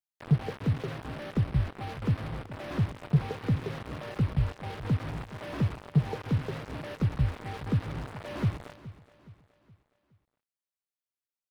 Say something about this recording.
This one is based on a few Samples i own from a Samplepack. By using a variety of different effect engines a complete new piece was created.
melody, dnb, 170